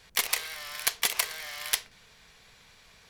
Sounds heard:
camera, mechanisms